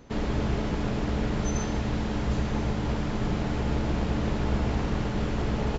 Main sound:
fan